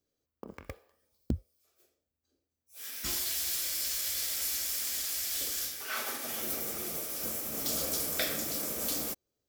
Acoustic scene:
restroom